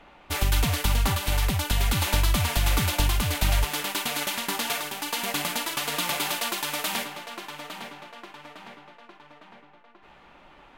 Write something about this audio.
Psy Trance Loop 12
The loop is made in fl studio a long time ago